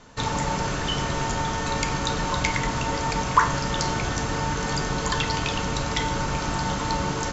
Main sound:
pump